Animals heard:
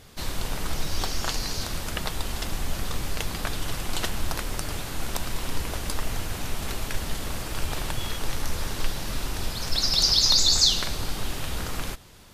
Chestnut-sided Warbler